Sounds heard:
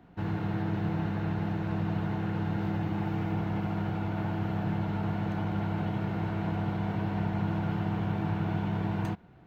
microwave